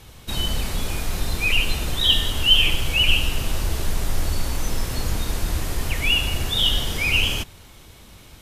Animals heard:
Black-throated Green Warbler, Hermit Thrush, Scarlet Tanager